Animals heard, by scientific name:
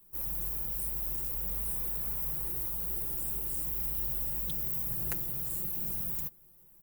Chorthippus brunneus